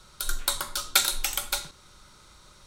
Ceiling Fan Wire Hanger 1
An extended wire hanger rapping against a ceiling fan
Ceiling-Fan-Wire-Hanger, Ceiling-Fan, Wire-Hanger